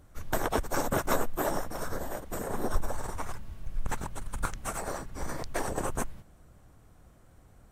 Small pieces of metal being ground against each other
Swooshing, Grinding